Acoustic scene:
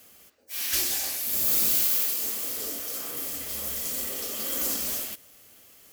restroom